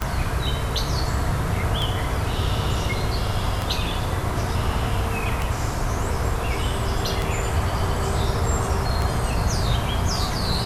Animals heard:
Gray Catbird, Red-winged Blackbird